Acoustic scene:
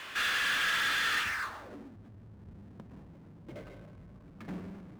kitchen